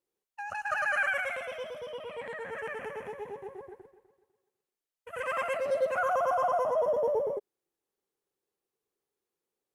Comic Ghost Voice
Believe it or not, only an echo filter was used... Don't know why my body makes such noises ehe.
boo, rpg, voice, comic, sweet, ghost